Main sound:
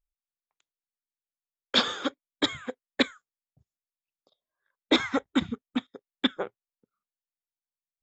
cough